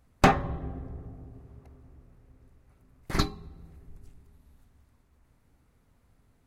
Big clang sound of a metal door closing